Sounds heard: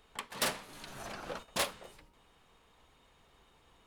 printer, mechanisms